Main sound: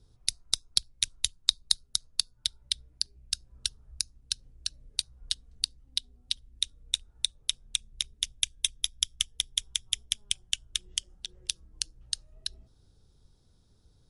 hammer